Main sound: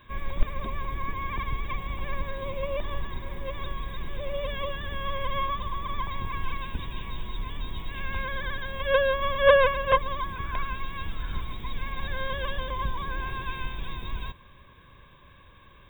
mosquito